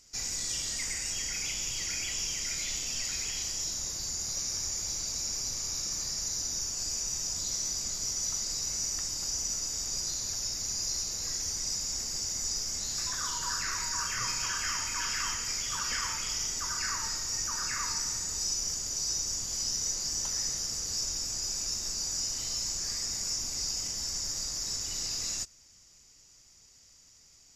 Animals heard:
Black-faced Antthrush, Buff-breasted Wren, Pygmy Antwren, Thrush-like Wren, unidentified bird